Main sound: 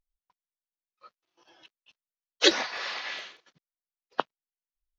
sneeze